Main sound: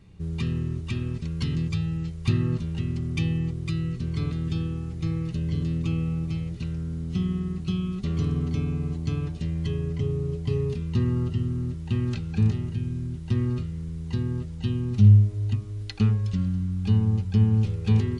guitar